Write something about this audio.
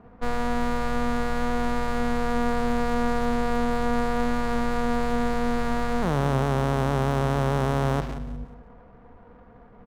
Tascam 246 (FF - STOP)
Induction coil pickup recording of a Tascam 246 four track cassette recorder. Recorded with a Zoom H5 portable recorder and a JrF Induction Coil Pick-up
fx, experimental, electronic, cassette